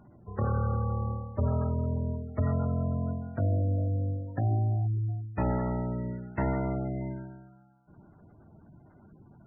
C1 Major Scale Piano
C 1 Major Scale on Piano @ 60 BPM
major, piano, 60-bpm, scale, c